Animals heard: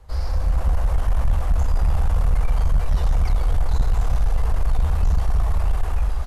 American Woodcock, Gray Catbird